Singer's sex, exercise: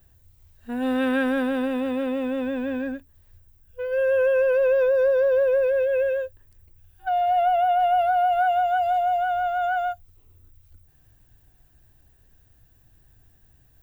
female, long tones